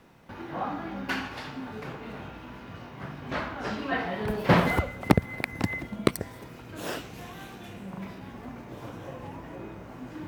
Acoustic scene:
cafe